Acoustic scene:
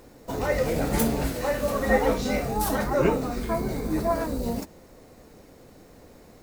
crowded indoor